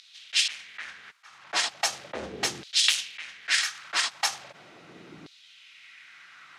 Trip Hop Devotion Beat 01
big beat, dance, funk, breaks
big, breaks, beat, funk, dance